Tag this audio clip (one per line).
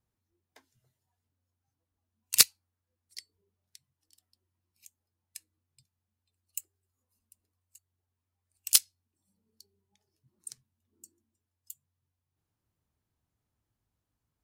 mechanism
metal
thunk
clink
lever
chunk
mechanical
gear